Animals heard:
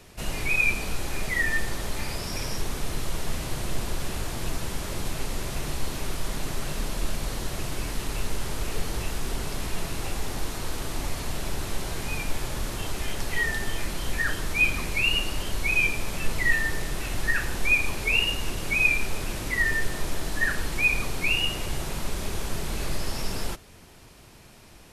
Tropical Kingbird, Yellow-backed Oriole